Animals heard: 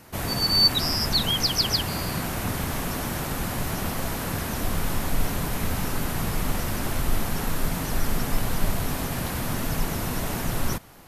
American Pipit, White-crowned Sparrow